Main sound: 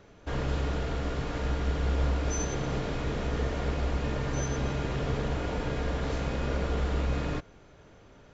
fan